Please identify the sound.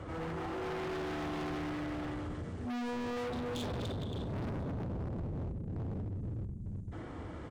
Sub Sul FONDO
Submarine touching bottom of the ocean. Something slow heavy and metallic sit in its final position, creaks, metal stress, muffled sound.
bottom, metallic, muffled, ocean-heavy, touching